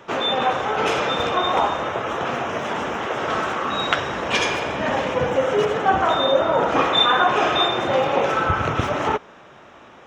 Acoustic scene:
subway station